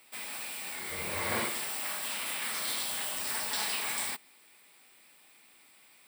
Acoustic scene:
restroom